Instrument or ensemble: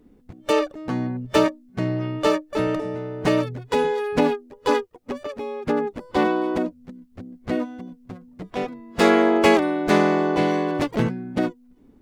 acoustic guitar